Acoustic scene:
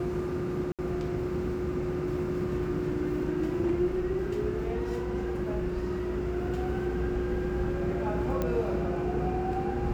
subway